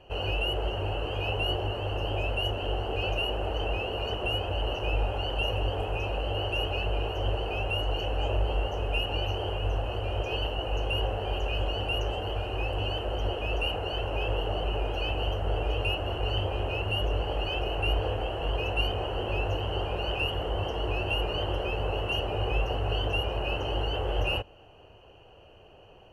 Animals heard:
Swamp Sparrow